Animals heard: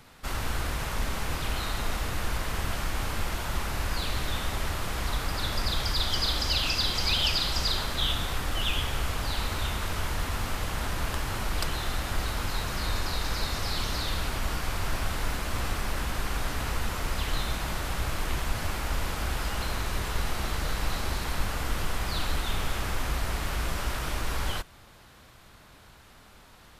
Blue-headed Vireo, Ovenbird, Scarlet Tanager